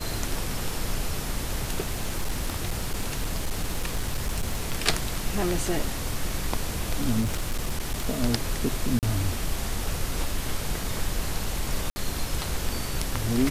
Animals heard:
Winter Wren